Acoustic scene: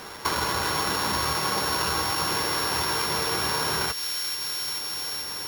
restroom